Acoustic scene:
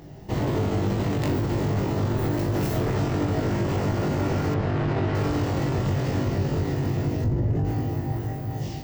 elevator